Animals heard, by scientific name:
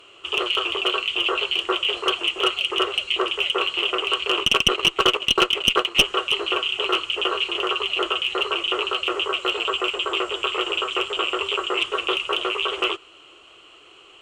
Boana faber, Physalaemus cuvieri, Sphaenorhynchus surdus